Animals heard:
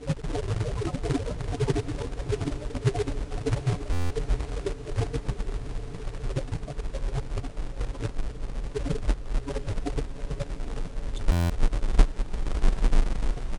Steller's Jay